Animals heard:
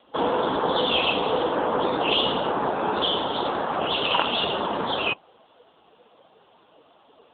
Ovenbird, Red-eyed Vireo